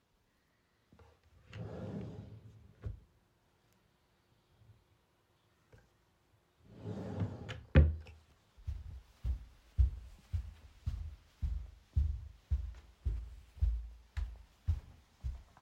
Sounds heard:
footsteps, wardrobe drawer open close